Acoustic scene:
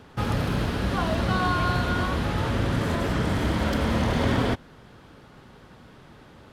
street